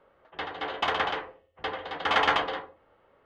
Rattling Metal Cabinet Door 5
Recording of me rattling an old metal filing cabinet door.